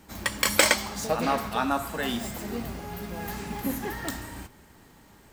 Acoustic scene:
restaurant